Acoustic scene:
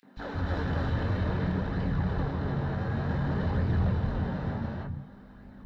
bus